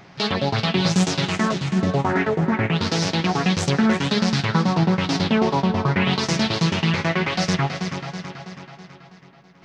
Psy Trance Loop - 138 Bpm 001
PsyTrance Loop psy goatrance goa
psy, goatrance, goa, Loop, PsyTrance